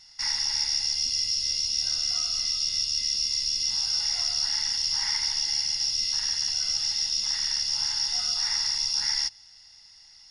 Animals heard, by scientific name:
Boana albopunctata